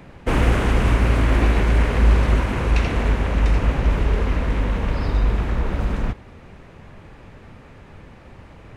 ambience - narrow street from above - ORTF wide cardioids AKG414
ORTF, recording, 414, field